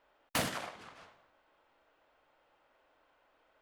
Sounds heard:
gunshot and gunfire, explosion